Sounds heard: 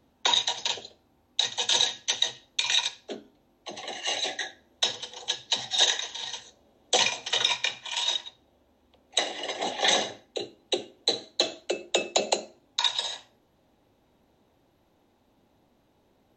cutlery dishes